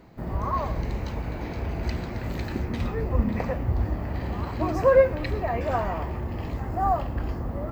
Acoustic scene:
street